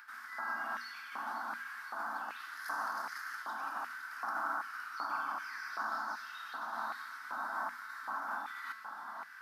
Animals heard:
Chestnut-sided Warbler, Red-eyed Vireo, Wood Thrush